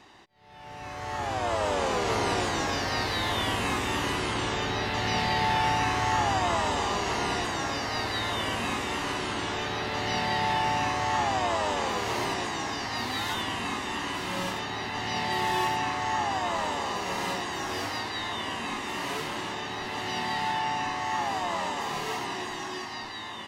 digital intelligence
synth sound with a random nature
random, atonal